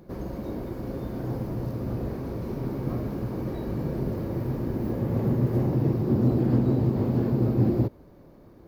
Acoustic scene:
subway